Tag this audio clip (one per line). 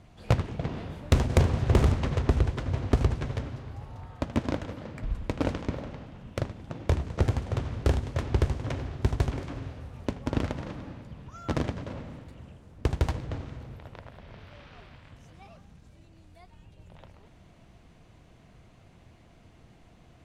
slapback
fireworks
Canada
Montreal
reflection
echo
big